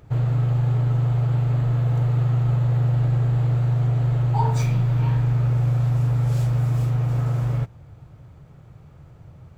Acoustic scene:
elevator